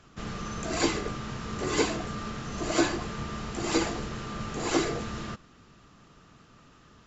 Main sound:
slide rail